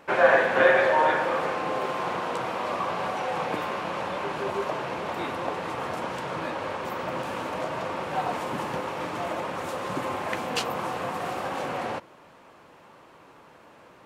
Ambiente - estacion de autobuses 2
Environment from a bus station
MONO reccorded with Sennheiser 416